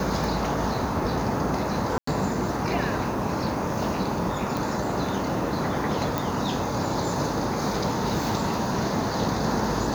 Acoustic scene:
park